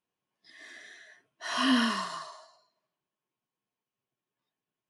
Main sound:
sigh